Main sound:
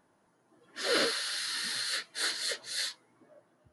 sniff